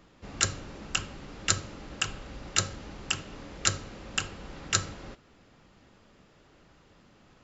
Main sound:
valve